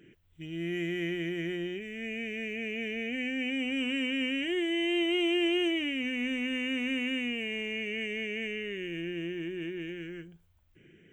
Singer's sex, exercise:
male, arpeggios